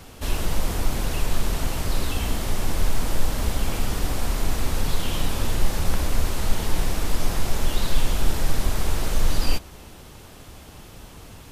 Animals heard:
Red-eyed Vireo